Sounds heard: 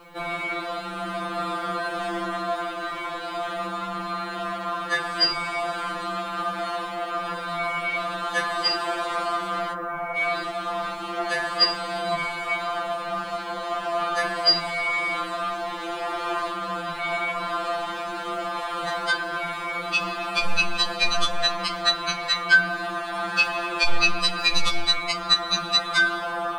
bell ringing, phone ringing, vacuum cleaner